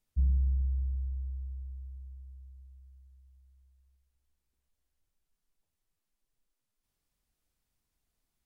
Shaman Hand Frame Drum 04 03
Shaman Hand Frame Drum
Studio Recording
Rode NT1000
AKG C1000s
Clock Audio C 009E-RF Boundary Microphone
Reaper DAW